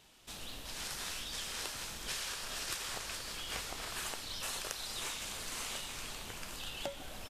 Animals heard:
Mourning Warbler, Red-eyed Vireo